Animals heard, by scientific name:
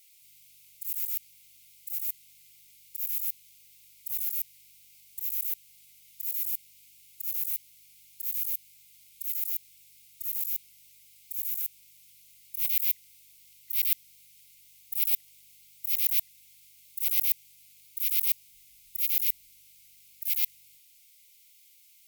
Ephippigerida areolaria